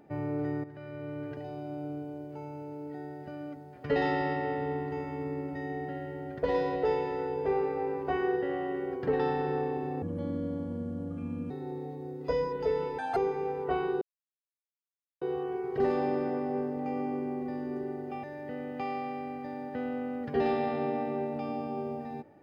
Orphan School Creek (outro)
Drenched in some nice cathedral reverb.
cinematic, electric-guitar, film, finale, melancholic, movie, outro, piano, reverb, sad, slow